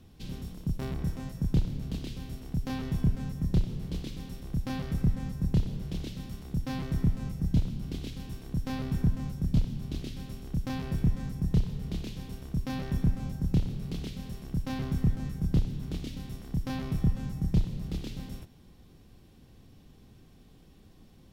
cubix beat
Easy beat done with Cubix VST
Loop, CubixVST, Beat, Groove